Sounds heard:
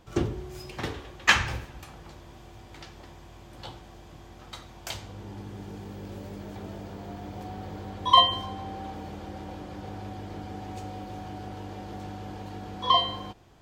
microwave, phone ringing